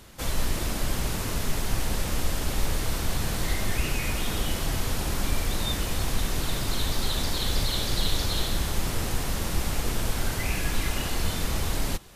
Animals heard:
Hermit Thrush, Ovenbird, Swainson's Thrush